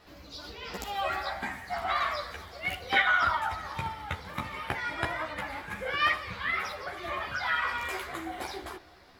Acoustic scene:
park